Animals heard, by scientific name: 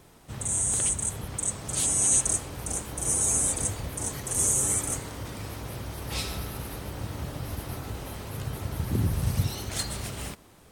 Atrapsalta corticina